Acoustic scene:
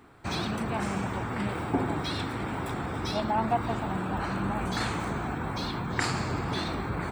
park